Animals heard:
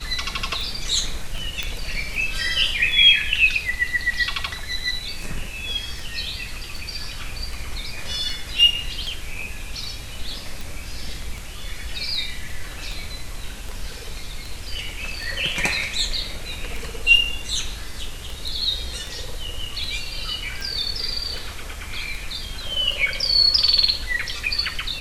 Apapane, Hawaii Amakihi, Iiwi, Omao